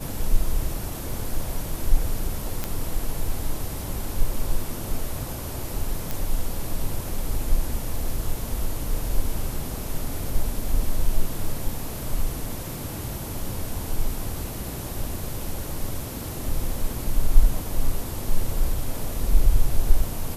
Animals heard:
White-crowned Sparrow